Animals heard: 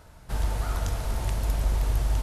American Crow